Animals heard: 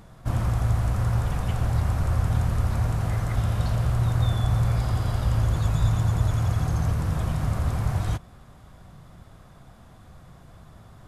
Downy Woodpecker, unidentified bird